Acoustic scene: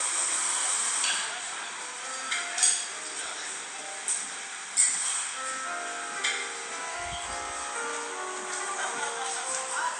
cafe